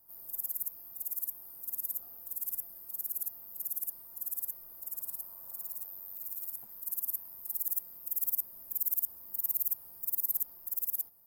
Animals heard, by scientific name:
Platycleis sabulosa